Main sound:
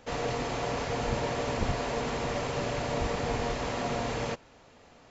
fan